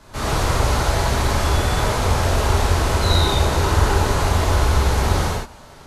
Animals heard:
Black-capped Chickadee, Red-winged Blackbird